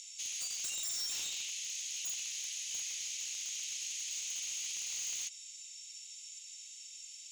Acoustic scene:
elevator